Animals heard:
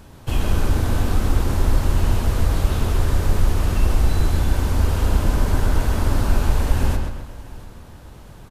Hermit Thrush, Red-eyed Vireo